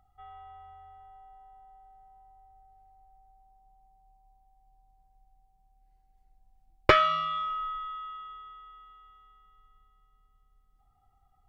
Metallic tray hits 2
Hitting another metallic tray several times. A more sturdy/dry sound with less hang time. The sound is reminiscent of a thick bell or gong.
Mic: Schoeps C-MIT 5
gongs, clangs, dry, metallic